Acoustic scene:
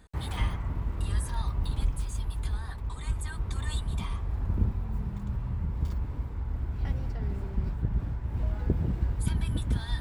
car